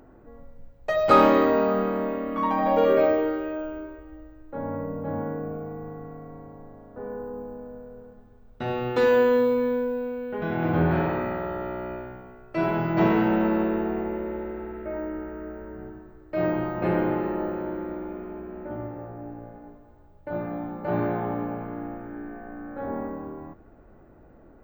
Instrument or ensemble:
solo piano